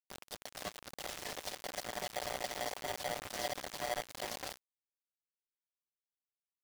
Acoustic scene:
park